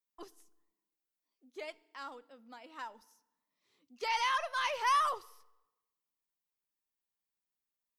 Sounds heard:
yell, shout, human voice